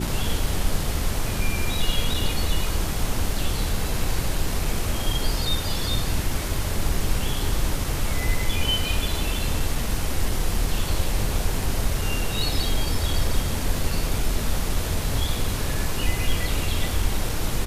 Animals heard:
Blue-headed Vireo, Hermit Thrush